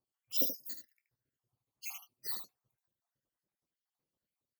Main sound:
sniff